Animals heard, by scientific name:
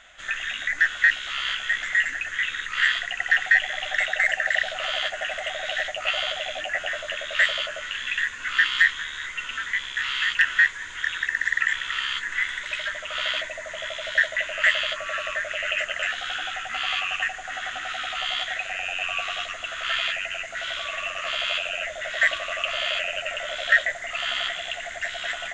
Boana bischoffi, Leptodactylus latrans, Rhinella icterica, Scinax perereca, Sphaenorhynchus surdus